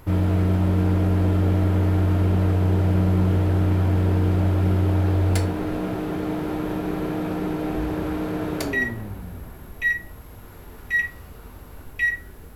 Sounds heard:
microwave oven, domestic sounds and home sounds